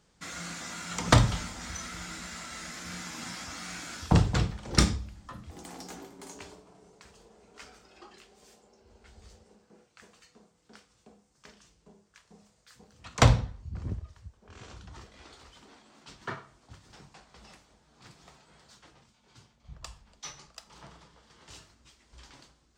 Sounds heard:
door open close, footsteps, light switch, running water